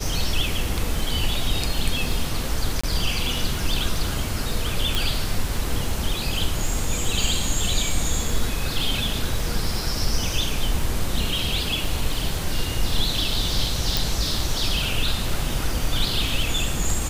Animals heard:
Black-and-white Warbler, Black-throated Blue Warbler, Hermit Thrush, Ovenbird, Red-eyed Vireo